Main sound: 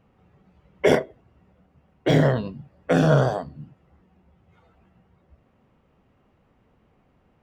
throat clearing